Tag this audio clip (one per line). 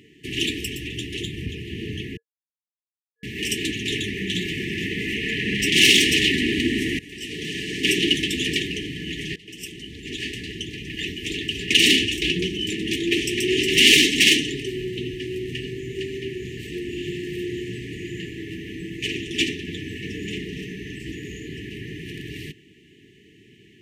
squeaky
metal
field-recording
creak
wind
gate
door
creaky
metallic
squeak